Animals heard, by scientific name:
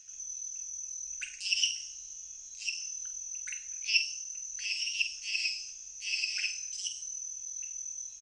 Dendropsophus minutus, Leptodactylus podicipinus